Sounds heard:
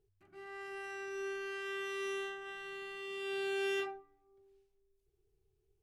bowed string instrument, musical instrument, music